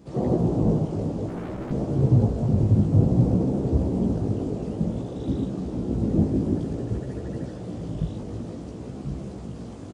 Rain Sound and Rainforest
the sound of a forest after rain / drops falling on ferns rear
a, after, ambience, ambient, AudioShare, dripping, drops, falling, ferns, field-recording, forest, nature, rain, raindrops, Rainforest, rear, sound, thunder, water